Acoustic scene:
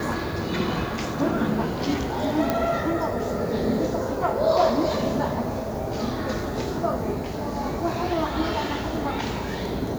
park